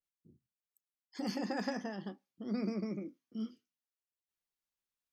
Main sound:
laughter